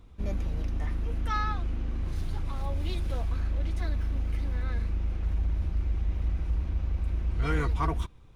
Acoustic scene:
car